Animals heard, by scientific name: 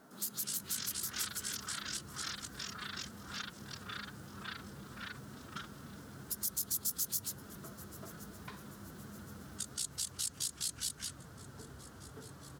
Chorthippus vagans